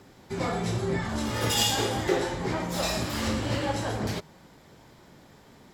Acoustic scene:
cafe